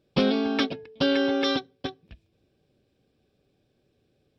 A7th 108bpm
Clean funky guitar at 108bpm. Strat through a "Fender Twin" miked with an SM58. Bridge+Middle pickup.